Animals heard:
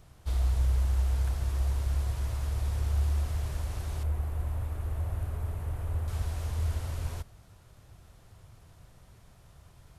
Ovenbird